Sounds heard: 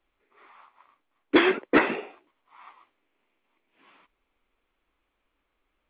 cough, respiratory sounds